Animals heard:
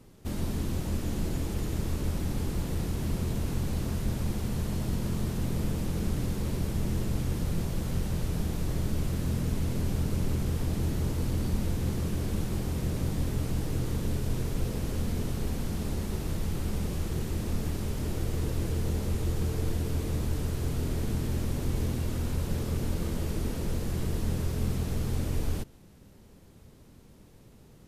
Black-and-white Warbler